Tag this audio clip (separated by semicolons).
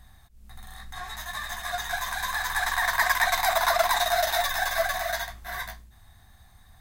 stereo; toy